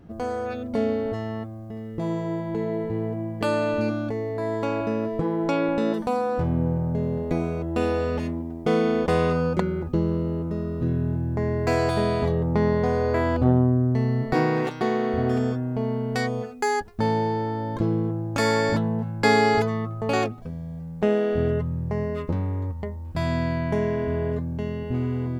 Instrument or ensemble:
acoustic guitar